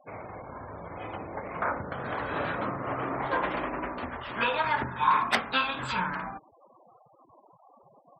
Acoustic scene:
elevator